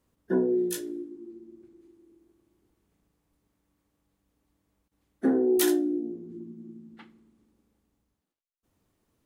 Plasticoustic - Bass Twang
Plucking metal bass string of plastic acoustic guitar. Loose tuning and heaving plucking, gives it a pitch bend.
bass, acoustic, guitar, string, plastic